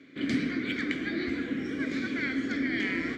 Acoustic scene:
park